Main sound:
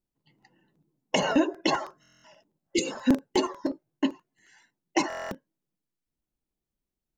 cough